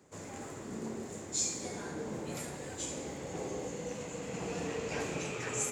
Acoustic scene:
subway station